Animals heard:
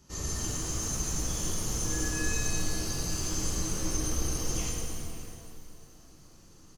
Black-faced Antthrush, Cinereous Tinamou, Gray-fronted Dove, White-winged Becard, unidentified bird